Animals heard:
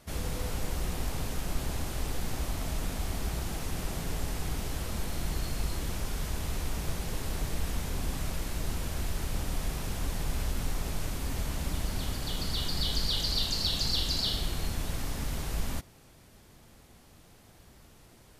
Black-throated Green Warbler, Ovenbird